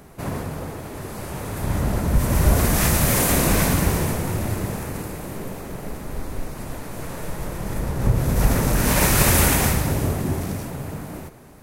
Natural Disaster
A mixed file of a vicious earthquake then a tsunami rolling in